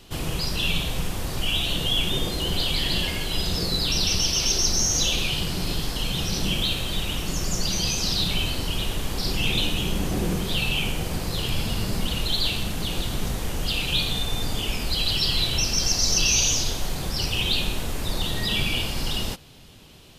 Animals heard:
Black-throated Blue Warbler, Chestnut-sided Warbler, Hermit Thrush, Pine Warbler, Red-eyed Vireo